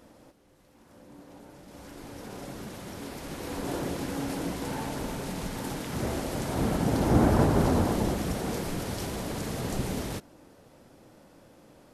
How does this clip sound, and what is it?
TEPC THUNDERCLAP RAIN v1 14082014
Thunder clap during a heavy rain storm in London. Recorded on a Zoom H1 at 9600bps 48Mhz